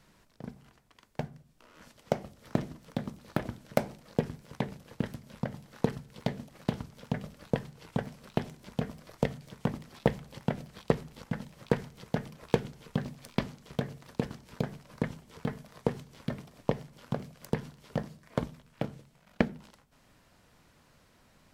ceramic 18c trekkingboots run
Running on ceramic tiles: low sneakers. Recorded with a ZOOM H2 in a bathroom of a house, normalized with Audacity.